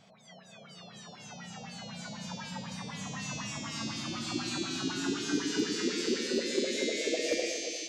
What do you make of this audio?
Stab fx for hardstyle, house
Created with audacity
house, electro, hit, stab, fx, hardstyle